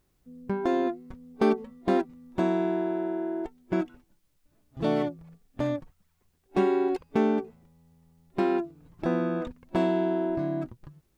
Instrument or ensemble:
acoustic guitar